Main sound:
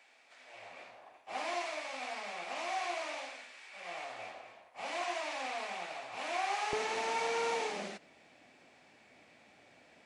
power drill